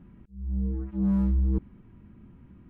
MS - Neuro 009
my own bass samples!
neuro, bass, dubstep, dnb, bassline